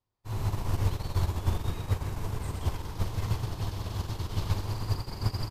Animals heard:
Chipping Sparrow, Eastern Wood pewee, Pine Warbler, Red-breasted Nuthatch, Unknown